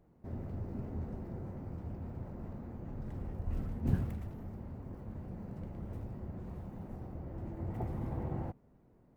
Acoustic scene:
bus